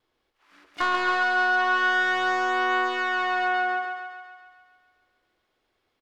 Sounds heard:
trumpet, brass instrument, musical instrument, music